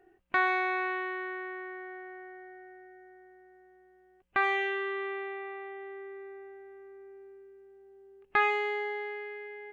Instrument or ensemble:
electric guitar